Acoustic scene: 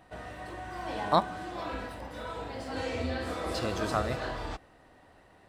cafe